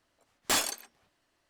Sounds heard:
shatter, glass